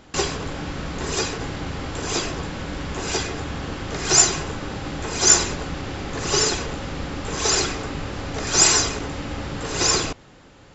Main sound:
slide rail